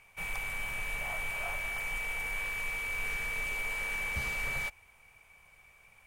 E. Mieville, Les champs du Buto blanc
Composition by french sound artist Emmanuel Mieville, using field-recordings from Normandy.
electroacoustic, field-recording, musique-conrte